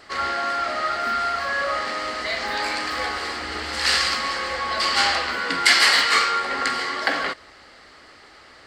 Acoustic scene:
cafe